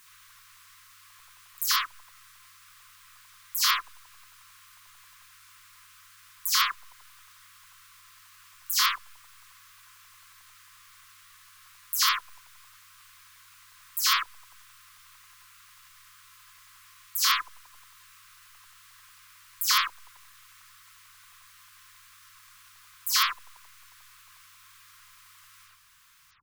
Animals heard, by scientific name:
Poecilimon thessalicus